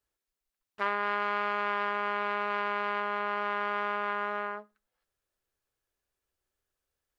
Trumpet - Gsharp3
Part of the Good-sounds dataset of monophonic instrumental sounds.
instrument::trumpet
note::Gsharp
octave::3
midi note::44
good-sounds-id::2825
Gsharp3, single-note, neumann-U87, good-sounds, multisample, trumpet